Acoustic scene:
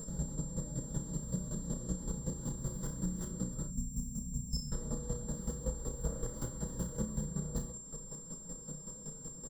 elevator